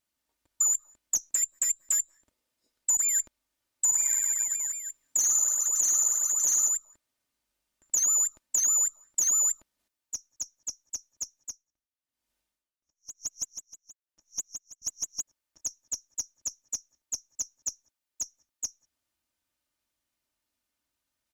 This birdie namnam requires a speaker system with good performance up to 15 kHz. Number 4 in a series. The best ones will not be allowed for unlimited copying. But the first ones are not bad either.
songs, birds, artificial